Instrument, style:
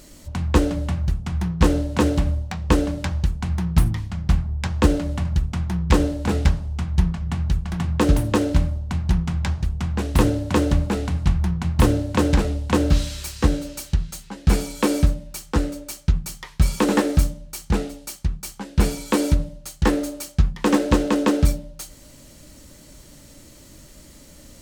drum kit, rock